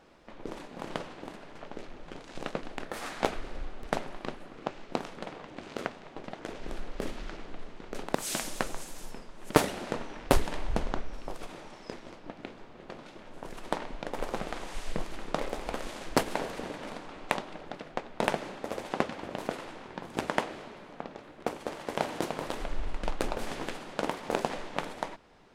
120101-001 fireworks New Year
Fireworks on New Year 2011-2012 at midnight, recorded from my balcony. Different kinds of hissing and exploding rockets and fire-crackers. Zoom H4n